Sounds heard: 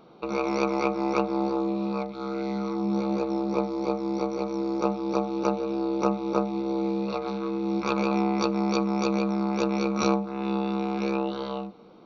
musical instrument, music